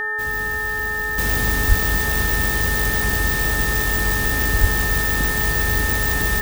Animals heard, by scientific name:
Poecilimon ornatus